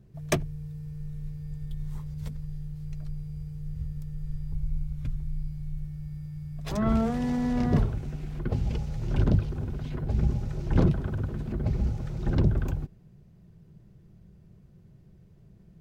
Turning on and off the wiper and the soap liquid jet.